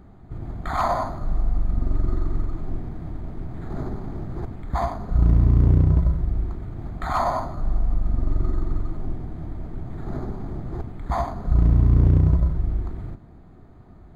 Composition made using SoundEdit 16 on Mac. This is a human voice saying an unknown word slowed down and looped.